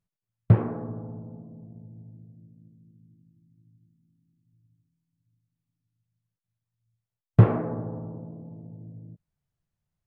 timpano, 71 cm diameter, tuned approximately to A.
played with a yarn mallet, about 1/4 of the distance from the center to the edge of the drum head (nearer the center).
drum, drums, timpani, flickr, percussion